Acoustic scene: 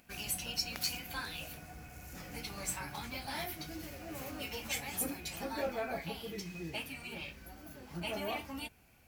subway